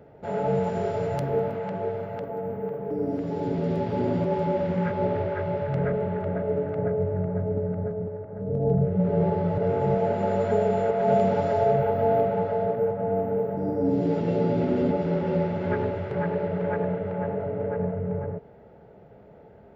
I have recently built a granular sampler in PureData and have been using various samples in it and creating cool patches with it. this is one of the more technical patches.